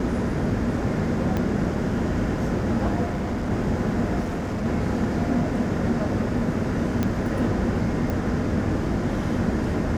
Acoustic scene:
subway